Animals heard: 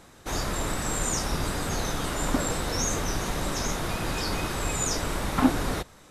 Green Jay